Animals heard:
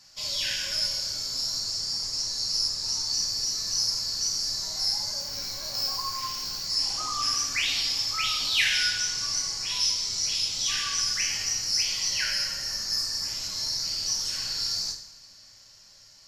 Black-faced Antthrush, Dusky-throated Antshrike, Fasciated Antshrike, Hauxwell's Thrush, Plumbeous Pigeon, Purple-throated Fruitcrow, Screaming Piha, Thrush-like Wren, Wing-barred Piprites